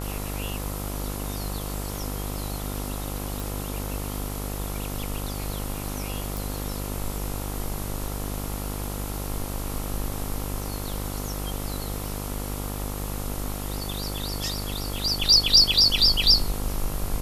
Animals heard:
Hawaii Amakihi, House Finch, Warbling White-eye